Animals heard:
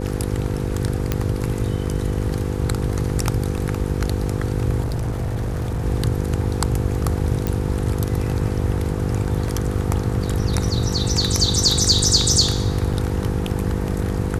Ovenbird, Wood Thrush